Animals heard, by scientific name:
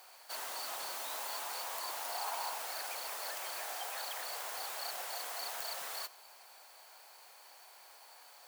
Gryllus campestris